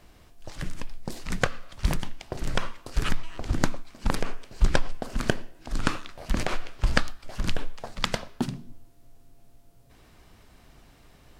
footsteps flipflops
Walking around my apartment in a pair of flip flops. Recorded with Rode NTG-2 mic into Zoom H4 and edited with Spark XL.
feet, flip-flops, floor, foley, sandal, steps, walk